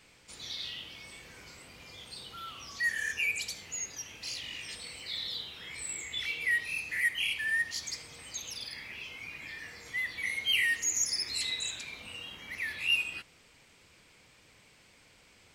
Birds - Urban 5am UK
Early morning (5am) birdsong in urban back garden. Some distant traffic sounds can be heard. UK, East Anglia. Recorded on Zoom H2.